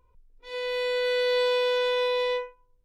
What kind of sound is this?
Part of the Good-sounds dataset of monophonic instrumental sounds.
instrument::violin
note::B
octave::4
midi note::59
good-sounds-id::3657